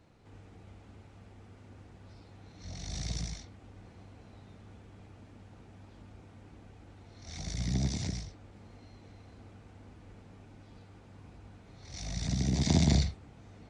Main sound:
snoring